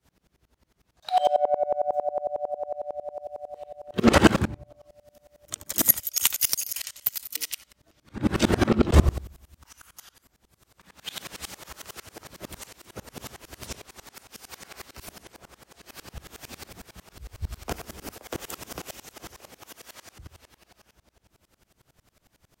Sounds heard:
bell ringing, keychain, wardrobe drawer open close